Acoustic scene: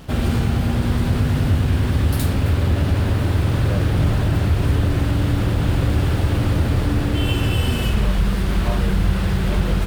bus